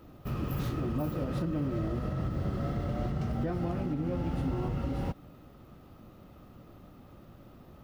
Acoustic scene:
subway